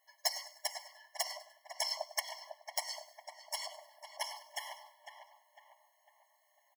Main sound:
cough